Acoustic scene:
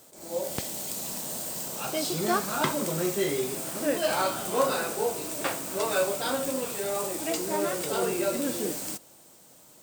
restaurant